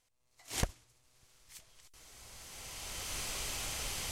Cutting the Roll Paper
Cutting the paper of the toilet roll paper in the restroom. It is a sound that has required a major gain. It has been recorded with the Zoom Handy Recorder H2 in the restroom of the Tallers building in the Pompeu Fabra University, Barcelona. Edited with Audacity by adding a fade-in and a fade-out.
campus-upf, cut, paper, rollpaper, university, WC, zoomH2handy